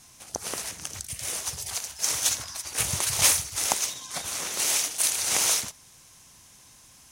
walking through autumn leaves
Walking through the crunchy autumn leaves
autumn, crunch, crunchy, foot, footstep, leaf, leaves, trees, walk, walking